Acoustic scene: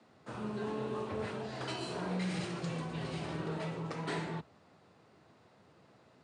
crowded indoor